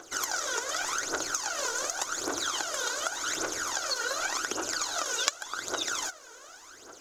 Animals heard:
Apapane